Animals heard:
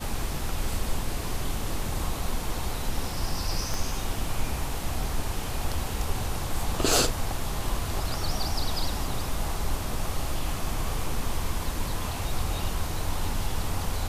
Black-throated Blue Warbler, Indigo Bunting, Yellow-rumped Warbler